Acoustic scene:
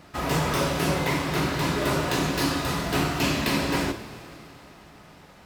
cafe